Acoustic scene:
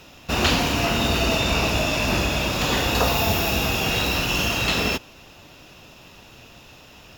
subway station